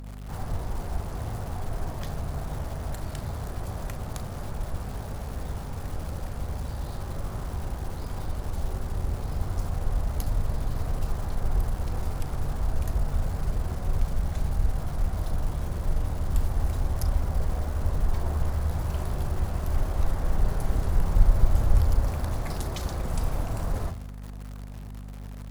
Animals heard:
Eastern Phoebe